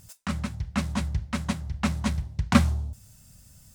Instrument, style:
drum kit, neworleans